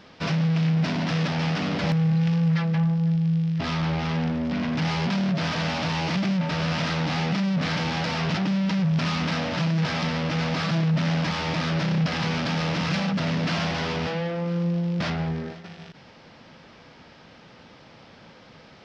the tongue of dog number 2
radio, wave, future, SUN, space, star, sounds